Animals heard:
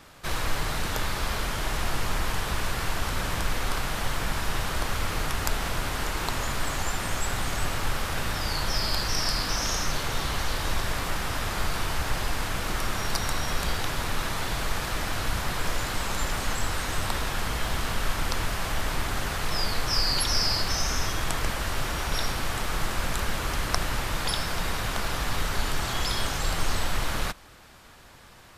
Black-capped Chickadee, Black-throated Blue Warbler, Black-throated Green Warbler, Blackburnian Warbler, Hairy Woodpecker